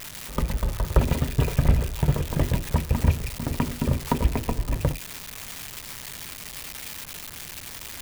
Hitting Stairs Suitcase 01
case, drag, effect, hit, hitting, metallic, stairs, suitcase